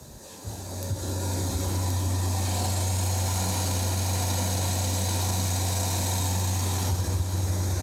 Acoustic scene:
kitchen